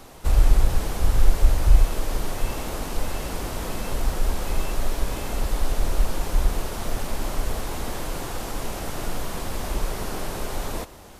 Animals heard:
Red-breasted Nuthatch